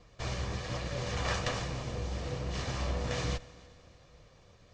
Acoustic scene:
elevator